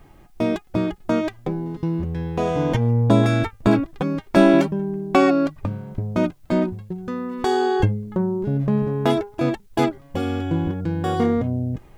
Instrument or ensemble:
acoustic guitar